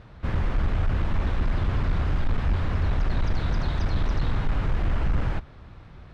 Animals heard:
Ovenbird